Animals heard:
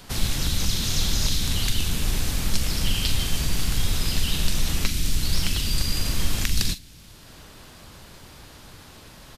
Black-throated Green Warbler, Ovenbird, Red-eyed Vireo